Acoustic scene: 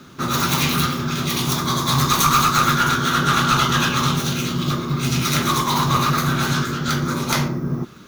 restroom